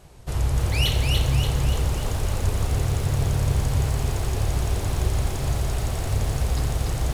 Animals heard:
Great Crested Flycatcher